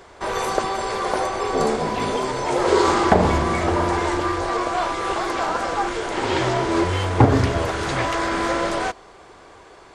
a soundbite from a field recording of a maidar (future era buddha) "circumnambulation" (was nor really a circumnambulation but they kind of call it that)-a religious procession held anually on the streets of ulaanbaatar from the biggest active monastery in the country to a second biggest in the city both located on opposite sides of the central part of town. recording from may 2011.
ceremony, field-recording, maidar-circumnambulation, ulaanbaatar